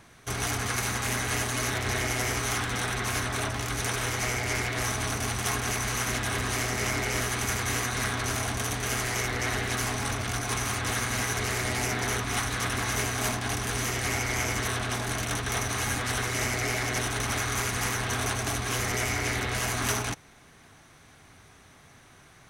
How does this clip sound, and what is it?
machine metal vibrating grinding drilling hole maybe
vibrating, grinding, hole, drilling, machine, metal